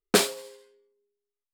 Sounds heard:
snare drum, drum, percussion, musical instrument, music